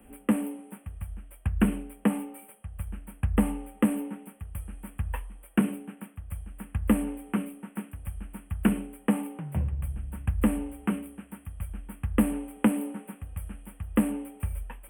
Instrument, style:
drum kit, rock